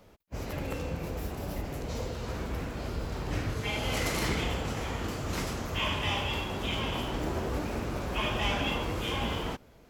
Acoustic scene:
subway station